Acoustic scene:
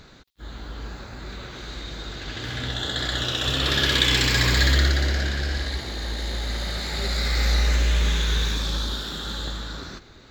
residential area